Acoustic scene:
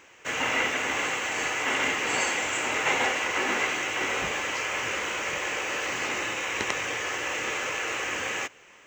subway